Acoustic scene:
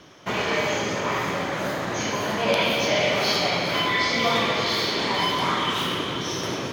subway station